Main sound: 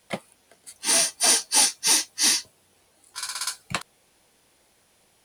sniff